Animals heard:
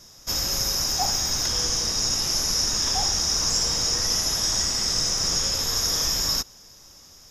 unidentified bird